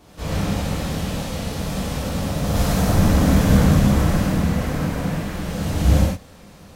Palm Cove Waves
Standing facing the 50 cm high waves crash onto a sandy beach at Palm Cove (Queensland, Australia). Recording chain: Panasonic WM61-A home-made binaural Microphones - Edirol R-09HR
palm-cove, sea, coast, beach, waves, field-recording